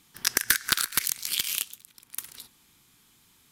Bone break/crack 1
Made with and egg :D
break, cracking, fracture, bones, bone, fight, crack, breaking, combat